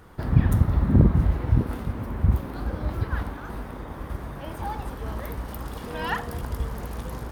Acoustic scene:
residential area